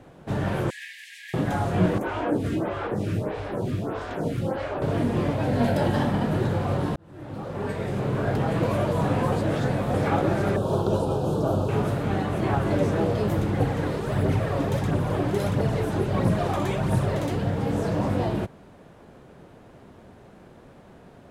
130215 - AMB INT - Peckham Pub
Recording made on 15th feb 2013, with Zoom H4n X/y 120º integrated mics.
Hi-pass filtered @ 80Hz. No more processing
Interior of a Pub on Peckham
pub, ambience, crowd, london